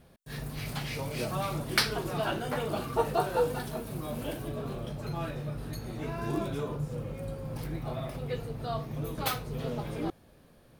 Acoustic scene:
crowded indoor